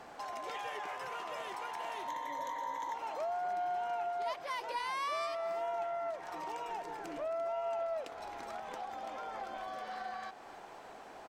JMstatechampionshipgame3 defense LibertyUniversity Dec2011
The state championship game for VHSL AA div3: James Monroe (my alma mater) v Brookville at the Liberty University football stadium. The recording is taken on the James Monroe side of the stands. The crowd cheers for the defense, the band is playing, TCB is a common school cheer it simultaneously stands for "Tough City Boys" and "Taking Care of Buisness". I was a great game and the crowd was really into it here in the third quarter.
James-Monroe-High-School, TCB, cheering, crowd, defense, football, state-championship